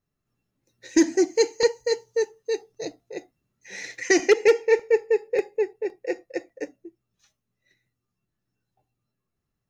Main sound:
laughter